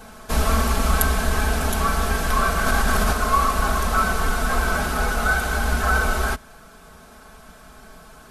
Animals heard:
Canada Goose